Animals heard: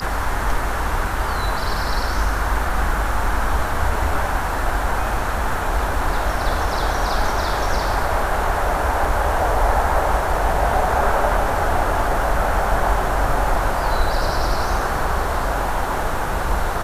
Black-throated Blue Warbler, Blackburnian Warbler, Ovenbird